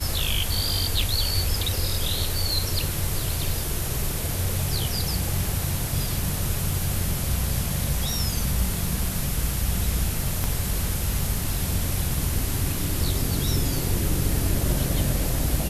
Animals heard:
Eurasian Skylark, Hawaii Amakihi